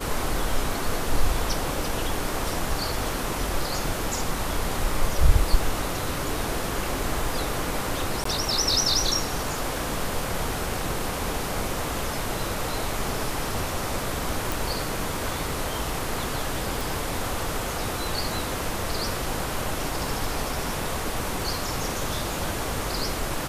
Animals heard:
Dusky Flycatcher, MacGillivray's Warbler, Mountain Chickadee